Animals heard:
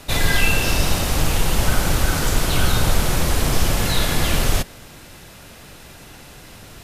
American Crow, Blue-headed Vireo, Wood Thrush